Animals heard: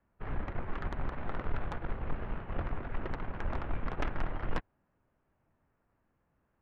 Blackburnian Warbler, Veery